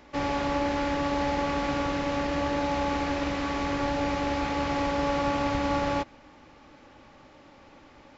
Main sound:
fan